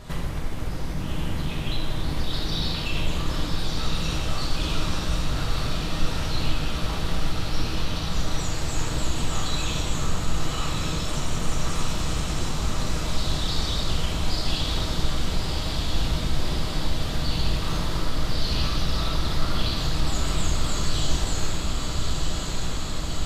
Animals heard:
American Crow, Black-and-white Warbler, Black-throated Green Warbler, Mourning Warbler, Red-eyed Vireo, Tennessee Warbler, Wood Thrush, Yellow-rumped Warbler